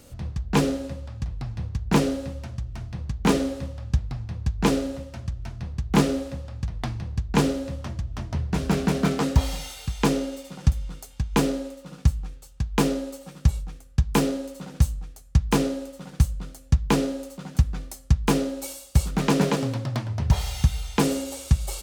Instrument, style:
drum kit, rock